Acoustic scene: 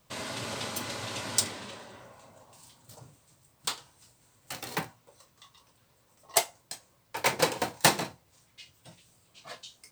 kitchen